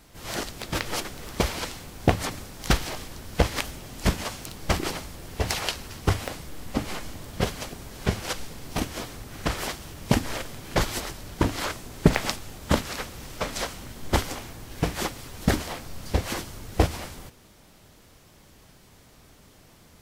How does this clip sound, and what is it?
carpet 14a lightshoes walk
Walking on carpet: light shoes. Recorded with a ZOOM H2 in a basement of a house, normalized with Audacity.